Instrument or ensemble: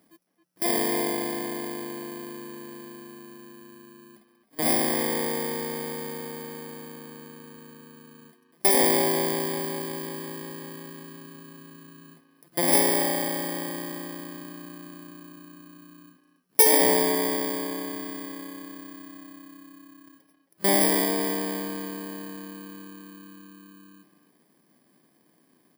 electric guitar